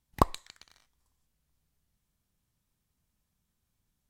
Spray paint Cap Off
Removing a spray paint cap, take 1
pop, paint